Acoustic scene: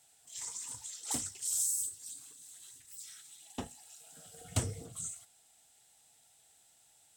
kitchen